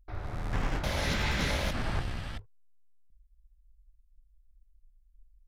STM1 Uprising 3
Over processed bass hit. Loud. Fades in... then out.
bass, mechanical